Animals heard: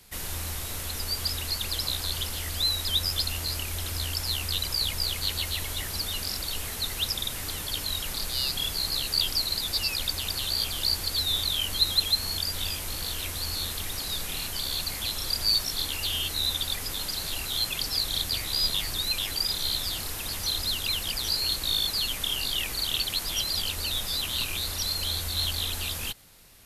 Eurasian Skylark, Warbling White-eye